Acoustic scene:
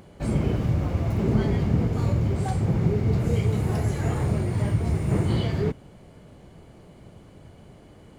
subway